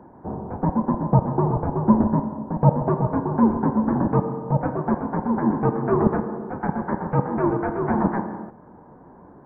A strange rhythmic sound. I have not saved any presets or made any records. I do not remember how the sound was created. I think it was most likely made in Ableton Live.
This pack contains various similar sounds created during the same session.
rhythmic, synthetic, delay, echo, synthesized, strange